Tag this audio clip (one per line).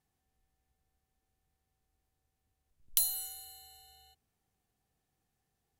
musical
triangle
punch